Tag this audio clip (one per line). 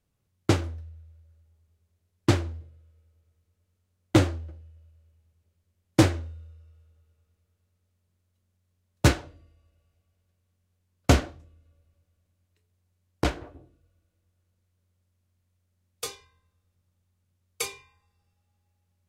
drum
kick
low
misc
snare
tom